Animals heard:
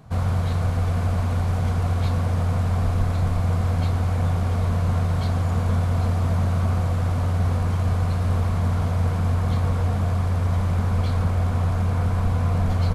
Red-winged Blackbird